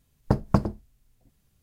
putting minibottle
bottle, down, put, putting